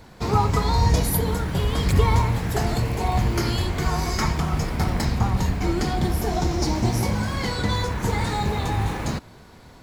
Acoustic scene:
street